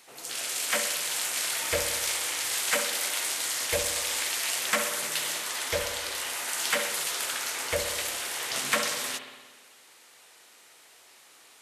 A loop of a grandfather clock with the sound of a shower in the background